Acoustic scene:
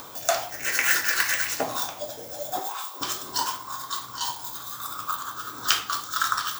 restroom